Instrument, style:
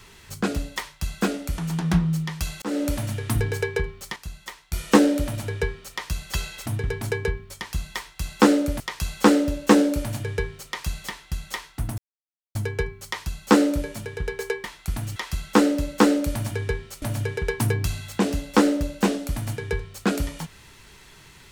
drum kit, latin